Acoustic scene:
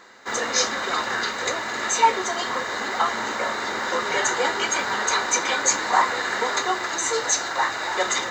bus